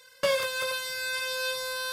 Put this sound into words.
noisy printer sample, that i chopped up for a track of mine, originally from..
user: melack
Beep, Horn, machine, mechanical, Printer-beep, robotic